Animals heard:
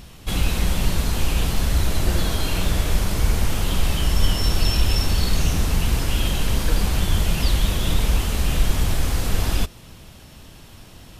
Black-throated Green Warbler, Blue Jay, Red-eyed Vireo, Winter Wren